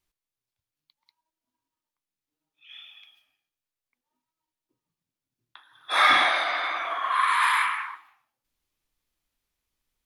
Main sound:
sigh